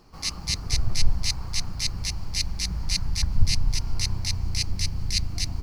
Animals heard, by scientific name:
Cicada orni